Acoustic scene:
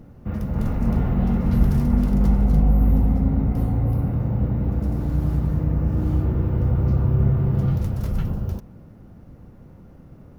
bus